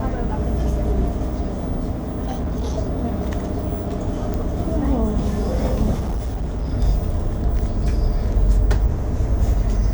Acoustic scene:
bus